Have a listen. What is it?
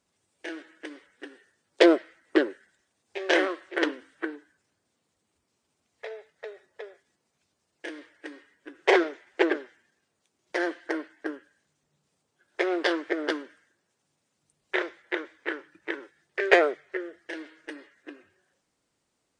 Green frog, croaking
Green frog croaking
croak, frog, green, ribbit